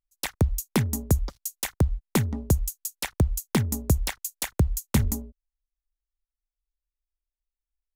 Wheaky 2 - 86BPM
A wheaky drum loop perfect for modern zouk music. Made with FL Studio (86 BPM).